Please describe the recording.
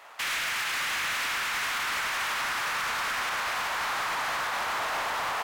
Lunar Downlifter FX 1
For house, electro, trance and many many more!
lunar, fx, downlifter